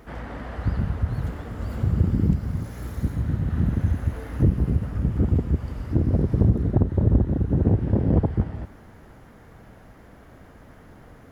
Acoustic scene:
street